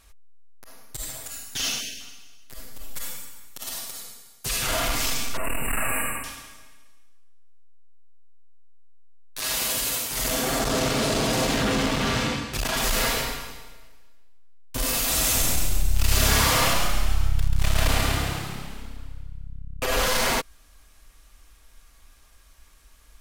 Hi-end brutal noise glitch. Take care of your ears and speakers.
rage, noise-dub, brutal, crush, anger, glitch, noise, dub